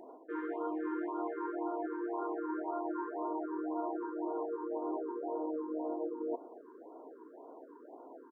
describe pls
More blurred atmospheric sounds from female vocal recordings.
choir, vocal, atmospheric, ambience, ambiance, synthetic-atmospheres, floating, emotion, ethereal